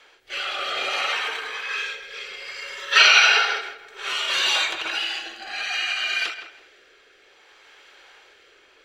I recorded this sound back in 2002. Made taking a piece of tile and scrapping it across the floor.